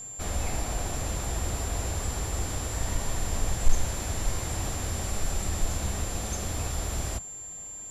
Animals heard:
Black-capped Chickadee